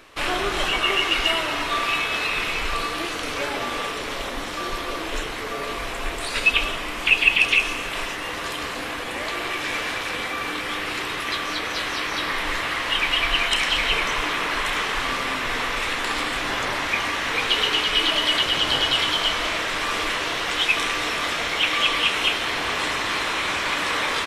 under bridge 300510
30.05.2010: 21.00. Under the Przemysl I bridge in the city of Poznan where I was watching overfilled the Warta river because of the main flood wave. The sound reverbed a little bit.
There are audible: dripping deafen by passing by cars.
bridge, drip, birds-singing, under-the-bridge, water, poland, flood, field-recording, church-bells, traffic-noise, cars, warta-river, dripping, poznan, people